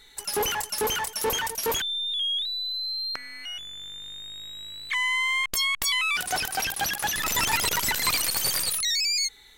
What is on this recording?
cartoon-like loop made with Native Instruments Reaktor and Adobe Audition
industrial, loop, glitch, sound-design, electronic, noisy, 2-bar, squeaky